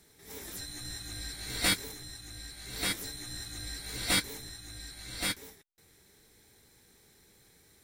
machine-short-01
A synthesized, digital oneshot - whirring into a hit. Looped and overlapping.
additive, machine, mechanics, robot, synth